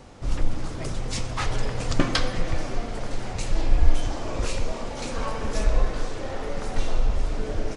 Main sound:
ship or boat